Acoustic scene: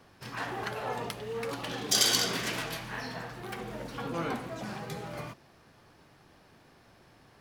crowded indoor